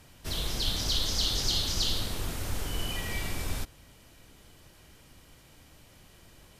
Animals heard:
Ovenbird, Wood Thrush